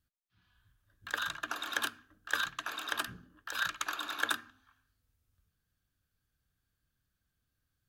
A sample of and old phone with rotary dial when dialing 112. Recorded with samsung mobile phone. Some ambient noise is heard.
112, rotary, telephone, phone, antique, dial